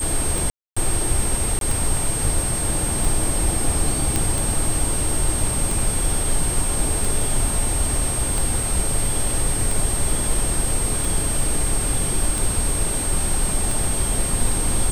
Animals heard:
Black-throated Green Warbler, Blue Jay